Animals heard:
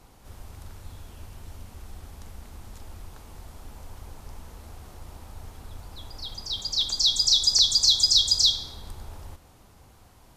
Blue-headed Vireo, Ovenbird